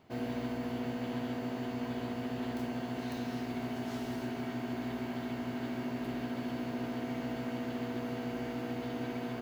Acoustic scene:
kitchen